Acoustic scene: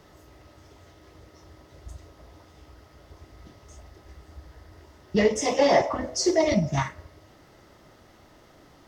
subway